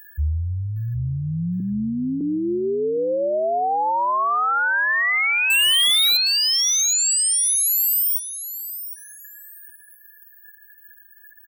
One Sweep from the lower end of the frequency band to the higher. Be Careful, very loud in the upper area!